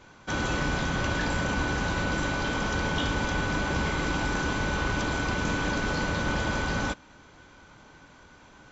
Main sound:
pump